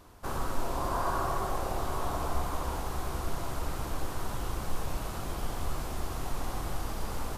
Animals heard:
Black-throated Green Warbler